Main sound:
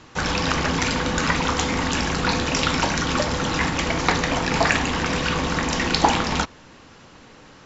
pump